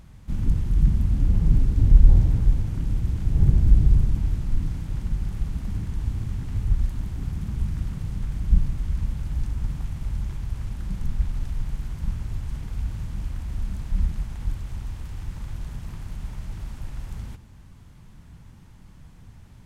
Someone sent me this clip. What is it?
4-channel record of a rolling thunder. The record is slow downed to 0,7-speed. The thunder has now very deep frequencies, which can shake your house, if you have the right equipment to play the file.
The 4 channels are recorded in IRT-cross technique (Microphone distance 25cm) so it is a 360° record.
At the end of the track the rain moves to the front channels. (Fade is starting at 1:20 min and is finished at 1:41min)
My other track can be used for "intro" followed by this track.
See/hear here for the intro option:
The spatial impression is best if headphones are used.
CH1 = FL
CH2 = FR
CH3 = RL
CH4 = RR
The Download-file is a PolyWAV.
If you need to split the file (e.g.to make a stereo file), you can use the easy to use
"Wave Agent Beta"(free)
from Sound Devices for example.
low-frequency, Rain, Surround, THUNDER, Nature, HQ, IRT-cross, Zoom-F8, rolling, 4-channel-audio, 360-degree, ATMO, 4-ch, Fieldrecording, NT1-A